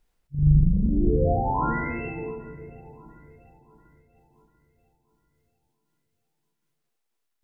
A happy sound reminiscent of Paper Mario made with an instrument I synthesized in Harmor VST within Fruity Loops Studio.
Game, Success, Synthesized, Win